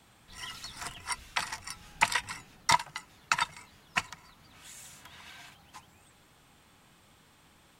A dual mono field-recording of hoeing with a light hoe on a sandy loam (brown earth) containing small stones. Rode NTG-2 > FEL battery pre amp > Zoom H2 line-in.